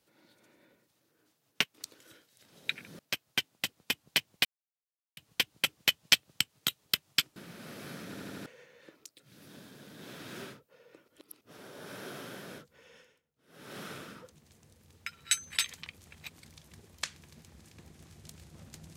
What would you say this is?
Feuer machen
making fire with firestone and steel
fire, firestone, mixed